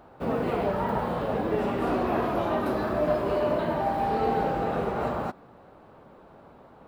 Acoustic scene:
cafe